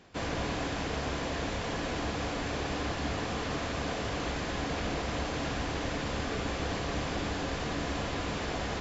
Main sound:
fan